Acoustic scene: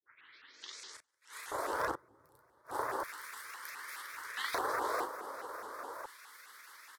residential area